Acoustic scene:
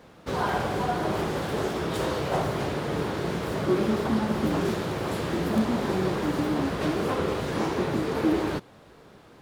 subway station